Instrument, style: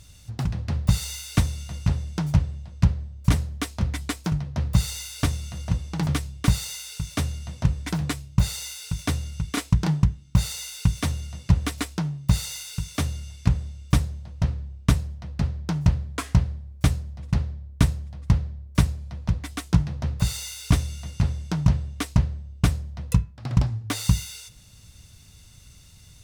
drum kit, jazz